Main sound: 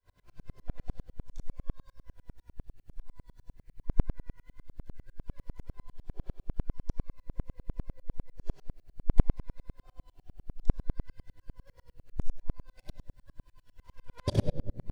mosquito